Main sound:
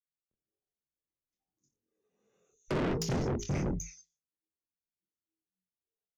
cough